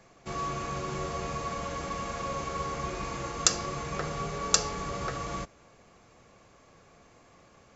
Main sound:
valve